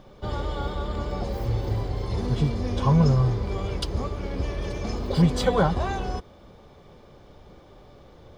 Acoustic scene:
car